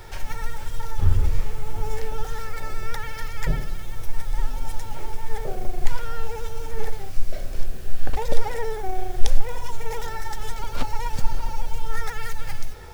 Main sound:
mosquito